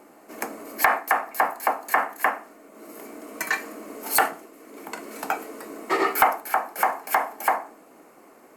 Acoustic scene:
kitchen